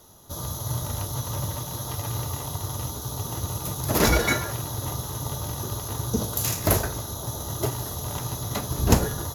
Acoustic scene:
kitchen